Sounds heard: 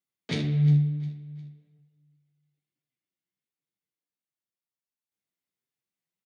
guitar, plucked string instrument, musical instrument, music